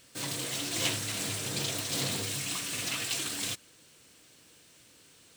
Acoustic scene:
kitchen